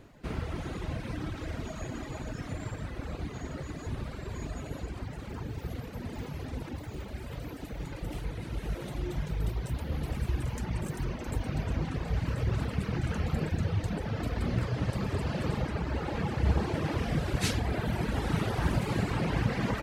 Ambiente departamento calle/Ambient department street-Ambient/Ambiente
Ambient recording in a departament in San Luis Potosí Capital with a smartphone
ambience, ambient, ambiente, autos, calle, cars, city, ciudad, departamento, department, street, urban